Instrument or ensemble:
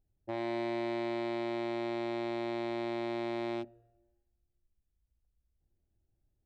accordion